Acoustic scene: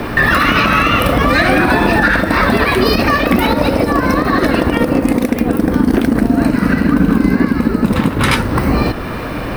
park